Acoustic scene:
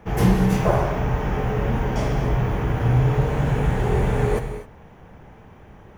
elevator